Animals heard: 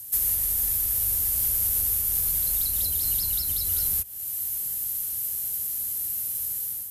Hawaii Amakihi